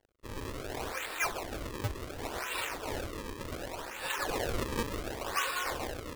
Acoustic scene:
crowded indoor